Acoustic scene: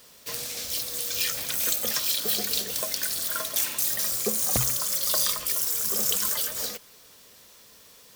restroom